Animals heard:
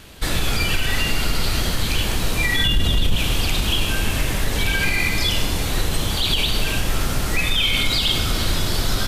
American Crow, Blue Jay, Eastern Wood pewee, Ovenbird, Pine Warbler, Red-eyed Vireo, Wood Thrush